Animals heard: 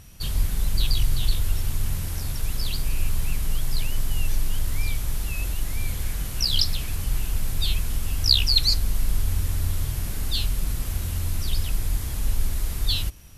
Eurasian Skylark, Hawaii Amakihi, Red-billed Leiothrix